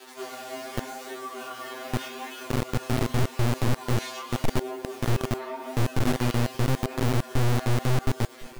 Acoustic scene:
cafe